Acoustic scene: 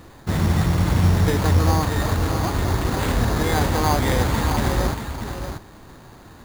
street